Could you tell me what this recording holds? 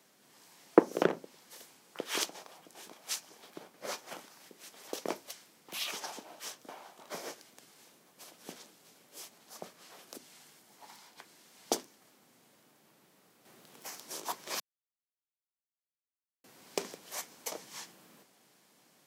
lino 06d ballerinas onoff
Putting ballerinas on/off on linoleum. Recorded with a ZOOM H2 in a basement of a house, normalized with Audacity.
footstep, footsteps, step, steps